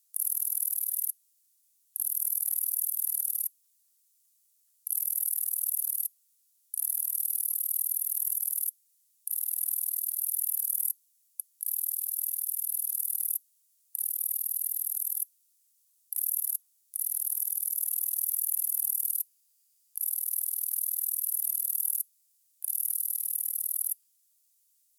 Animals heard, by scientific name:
Tettigonia longispina